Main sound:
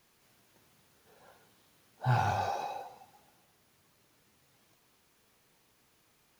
sigh